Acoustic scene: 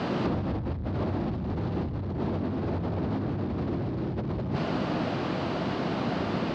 residential area